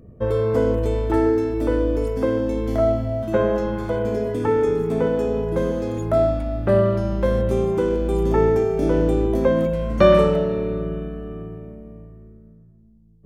A Minor intro
Slow 4 bar A minor resolving to D maj, piano, synth and 2 guitars, fade out
intro, movie